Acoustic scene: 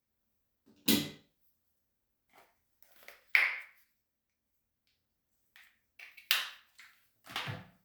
restroom